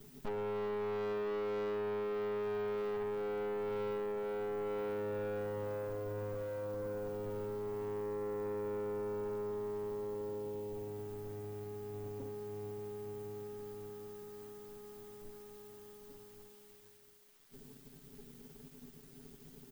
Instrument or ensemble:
folk harp